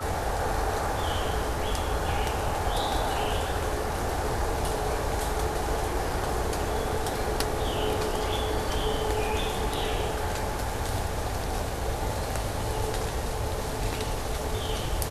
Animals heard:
Scarlet Tanager